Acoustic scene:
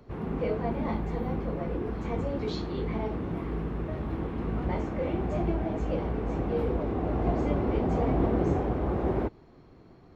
subway